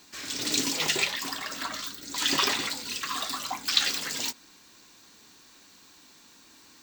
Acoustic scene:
kitchen